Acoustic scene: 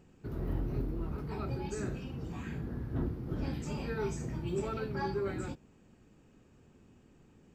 subway